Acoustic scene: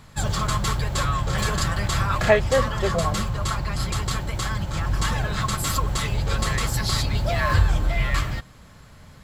car